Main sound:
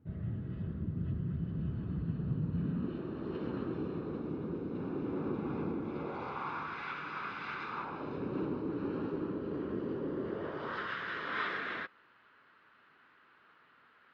airplane